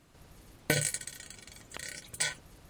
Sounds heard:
fart